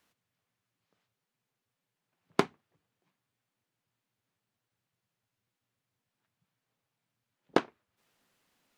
hit with a book